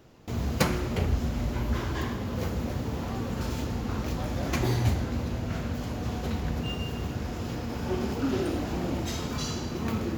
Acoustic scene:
subway station